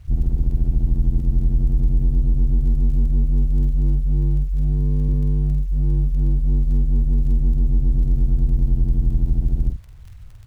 sub-wobble-up-and-down
Sound effect or weird sub bass wobble down loop. 8 bars in length at 140 bpm
I used audacity to generate two tones both 49 or G (g1). On one I applied a sliding pitch shift down a full octave. For some reason this creates a nice wobble down. I duplicated it, and reversed the first half to make a longer wobble up and down.
140-bpm, 140bpm, audacity, bass, down, dub, dubstep, loop, low, pitch-shift, power, power-down, power-up, sine, sub, sub-bass, tech, technology, up, wobble